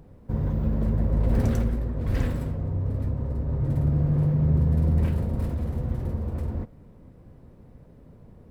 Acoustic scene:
bus